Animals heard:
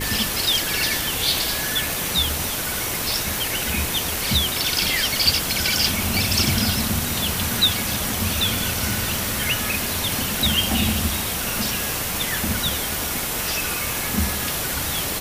Scarlet-chested Sunbird